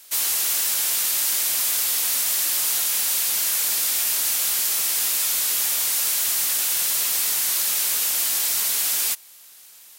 Blue Noise 10 seconds
Radio, Noise, Blue